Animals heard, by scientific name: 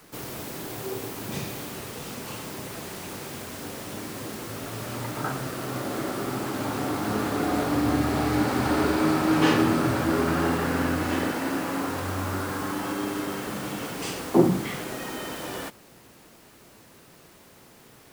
Platycleis escalerai